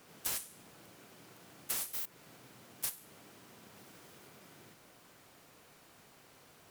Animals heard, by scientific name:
Isophya modestior